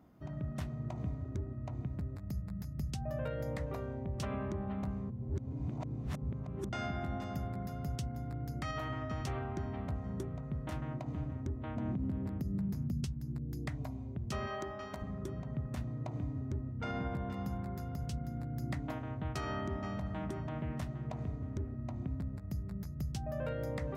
04 pollie soft
this is one from when i first got into digital music.
i "penciled" in midi graphs, and manipulated other samples from a buddies sound bank, thus creating... Pollie Soft.
i love the mumbling bass rhythms in the background under the subtle jazz hits, maybe?
loop, midi, original, piano, sample, soft